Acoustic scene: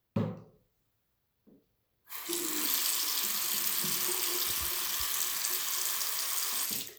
restroom